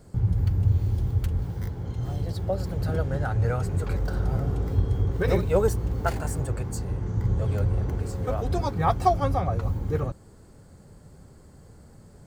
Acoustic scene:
car